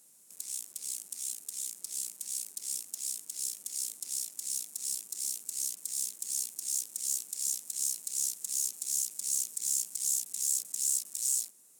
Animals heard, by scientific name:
Chorthippus mollis